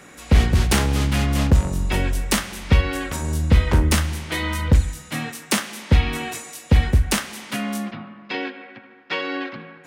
Guitar with beat 5 was made on the app groovepad.
It would be awesome if you could tell me if you use this sound for anything (you don't have to of course). :D
beat, cool, drum-loop, drums, groovy, guitar, loop, rhythm